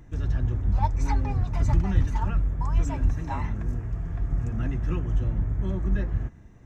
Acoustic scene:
car